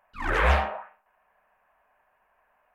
Teleport Morphy
Teleport with a morphy feel into warp zones. All of these were created from scratch and layered using various tools inside Pro Tools as well as old keyboards - also Ableton and Surge